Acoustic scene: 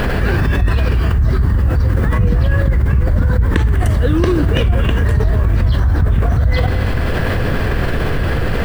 park